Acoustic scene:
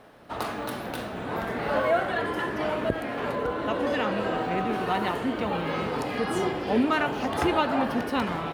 crowded indoor